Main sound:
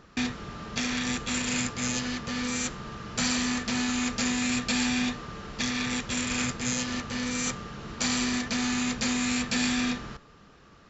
slide rail